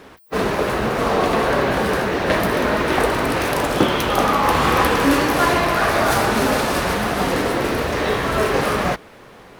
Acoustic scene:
subway station